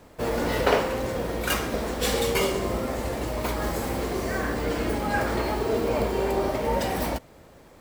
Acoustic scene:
restaurant